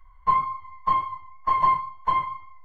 100 Glassy Piano 05
glassy dark piano melody
dark, free, glass, ominus, piano